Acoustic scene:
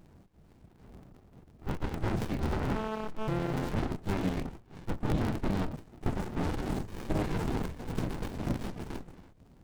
elevator